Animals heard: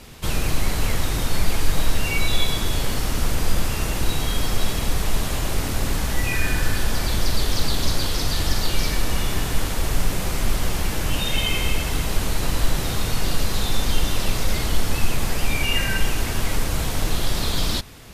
Hermit Thrush, Ovenbird, Rose-breasted Grosbeak, Winter Wren, Wood Thrush